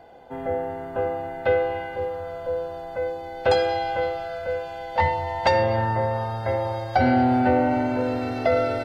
True Identity (1)
Compostion, piano, stereo, tube